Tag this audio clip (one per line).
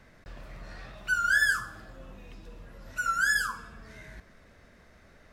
Bird
chirp
chirppin